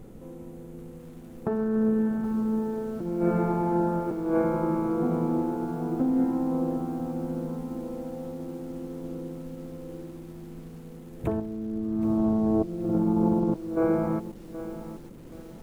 Distant Sad Piano
This piece has been used in the mobile app game "rop" - be sure to check it out!
A beautiful simple piano piece with reverb. Can be used in a variety of different movie scenes to add a very dramatic or sad feeling.
Recorded with a Tascam DR-40 and it's built-in stereo mic system.
dark, piano, huge, cry, dreamlike, echoing, distance, film, experience, sad, pro, gigantic, dream, away, reverb, enormous, movie, simple, cinema, distant, compact, psychedelic, far, echo